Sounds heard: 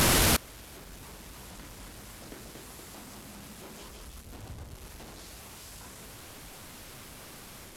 footsteps